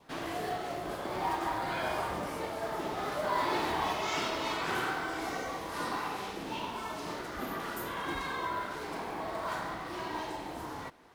school ambience
I've recorded a school building during a break. Children are going up and down the stairs.
children, field-recording, school